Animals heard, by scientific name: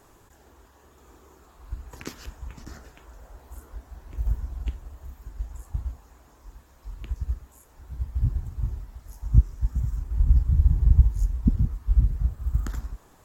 Chorthippus brunneus